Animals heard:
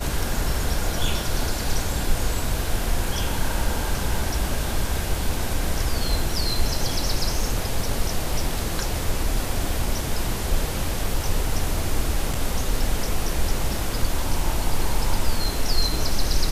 Black-throated Blue Warbler, Blackburnian Warbler, Nashville Warbler, Unknown